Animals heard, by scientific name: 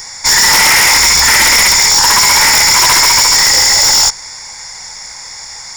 Boana albopunctata